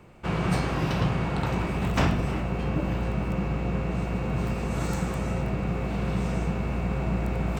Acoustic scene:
subway